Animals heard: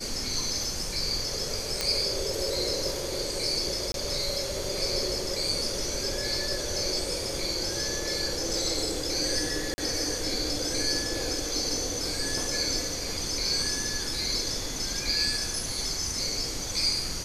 Amazonian Barred-Woodcreeper, Hauxwell's Thrush, Long-billed Woodcreeper, unidentified bird